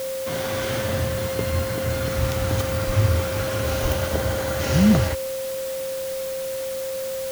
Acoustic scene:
residential area